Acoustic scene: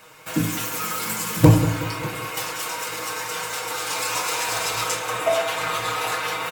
restroom